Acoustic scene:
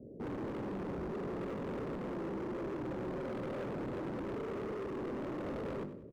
subway station